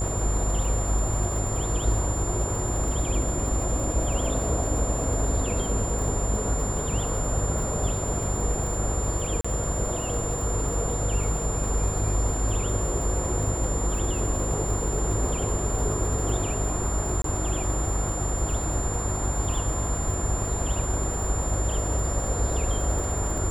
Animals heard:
Red-eyed Vireo